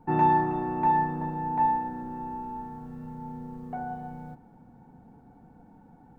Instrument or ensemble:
solo piano